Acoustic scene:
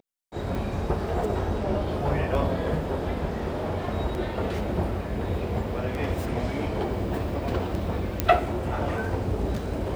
subway station